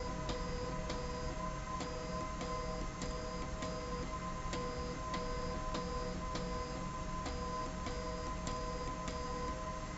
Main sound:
slide rail